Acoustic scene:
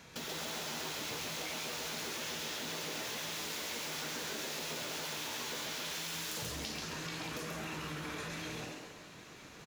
restroom